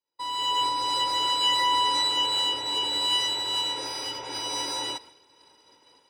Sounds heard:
bowed string instrument, musical instrument, music